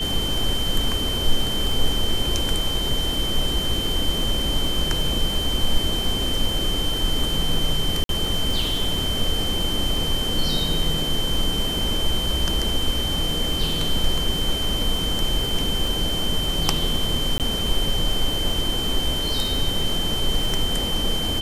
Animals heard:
Blue-headed Vireo